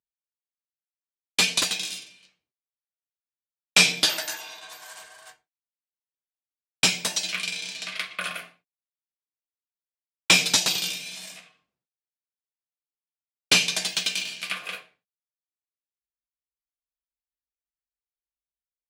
Falling Coins
cash, coins, fallen, money, picking